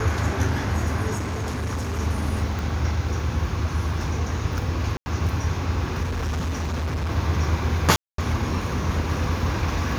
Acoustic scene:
street